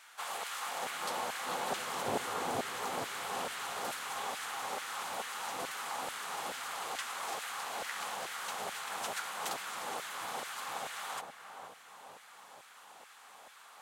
Rain and thunder recorded next to an open window. The right channel is louder than the left.